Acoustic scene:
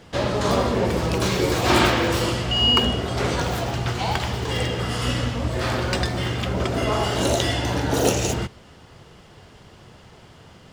restaurant